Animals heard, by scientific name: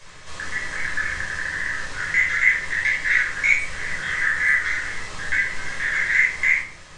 Boana bischoffi